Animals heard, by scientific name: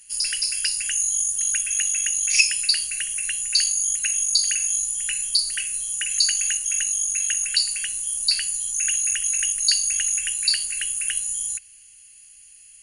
Dendropsophus minutus, Dendropsophus nanus, Leptodactylus podicipinus